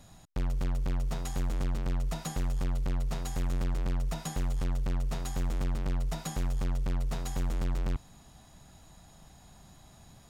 DT Record002
D-Lusion DRUMKiT.
break, drums, industrial, loop